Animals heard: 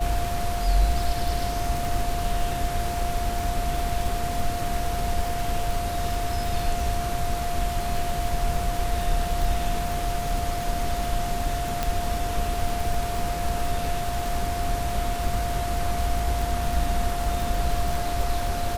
Black-throated Blue Warbler, Black-throated Green Warbler, Blue Jay